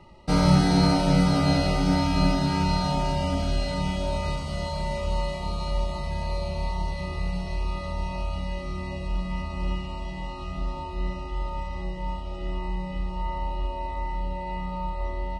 Level Up
My take on a level-up sound I remembered from the past should be like today. Recorded on a Zoom H2 of a large bell originally.